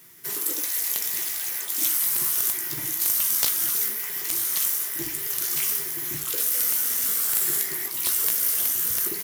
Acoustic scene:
restroom